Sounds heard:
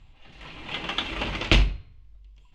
sliding door, slam, door, domestic sounds and home sounds